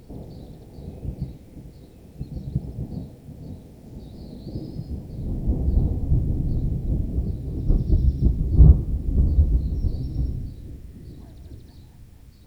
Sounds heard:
thunder, thunderstorm